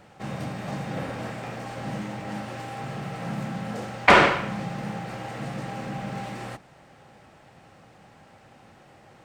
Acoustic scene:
cafe